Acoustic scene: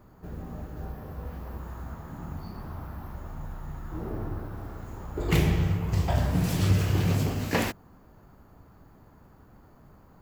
elevator